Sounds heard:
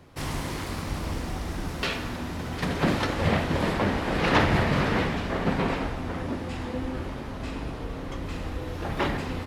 hammer, tools